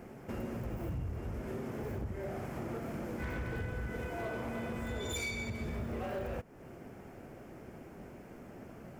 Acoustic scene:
subway station